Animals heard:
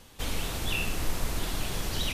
Eastern Wood pewee, Red-eyed Vireo